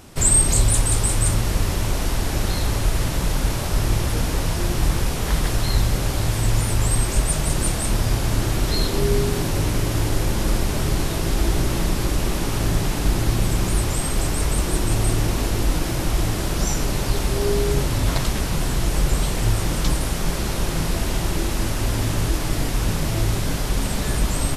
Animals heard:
Bananaquit, White-tipped Dove